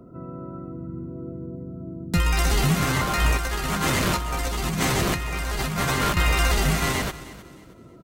cr8zy synth arpz
arp, arpeggios, electro, electronic, loop, psychedelic, synth, synthesizer